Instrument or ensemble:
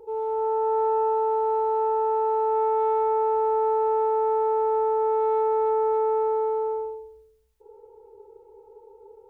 alto saxophone